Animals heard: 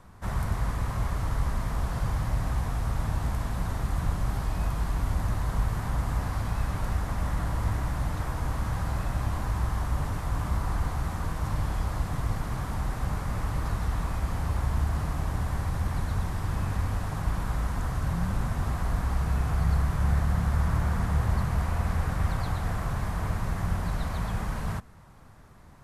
American Goldfinch